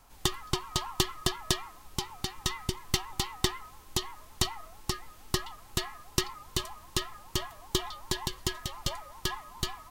mostly empty soda can playing
Me tapping random rhythms on the side of a 7-up can held by it's tab at a 70-degree angle under the mic with the opening facing the mic. It has just a few drops left in it. The soda sloshes around verrying the tone with each strike. Recorded with cheap 12-year-old Radio Shack mic.
slosh, soda, booing, finger-nails, playing, metallic, lowfi, liquid, sloosh, metal, soda-can, random, boing, percussion, tapping, can, pop-can, rhythms